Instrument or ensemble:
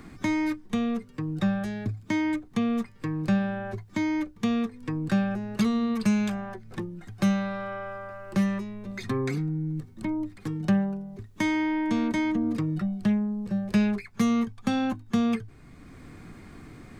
acoustic guitar